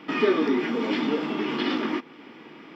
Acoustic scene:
park